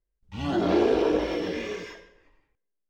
Monster Roar 8
monster roar scream evil villain